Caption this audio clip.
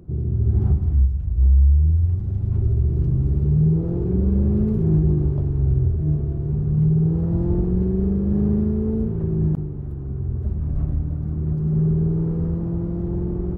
Sound of a Mustang GT500. Recorded on the Roland R4 PRO with Sennheiser MKH60.
car, drive, engine, fast, GT500, mkh60, mustang, passing-by, starting, stopping